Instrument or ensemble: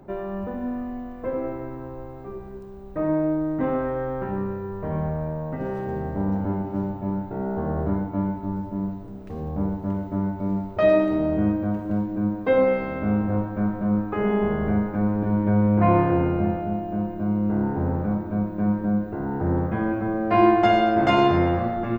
solo piano